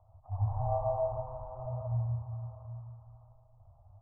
Created entirely in cool edit in response to friendly dragon post using my voice a cat and some processing.
animal, cat, dragon, processed, voice